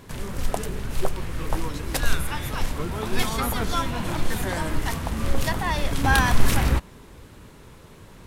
night park 030411
03.04.2011: about 01.00 at night. Drweckich City Park in Wilda district in Poznan. partying teenagers in the park. in the background usual traffic sound.
city-park, people, teenagers, music, drone, street, night, voices, park, cars